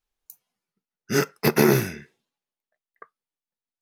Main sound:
throat clearing